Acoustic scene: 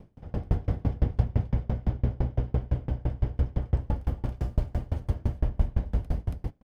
bus